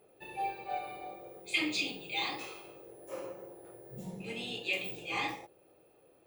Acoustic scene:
elevator